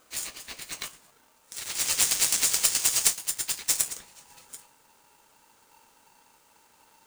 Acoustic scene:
restroom